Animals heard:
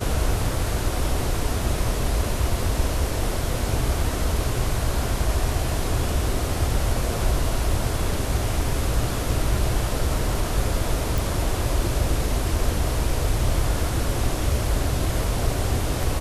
American Crow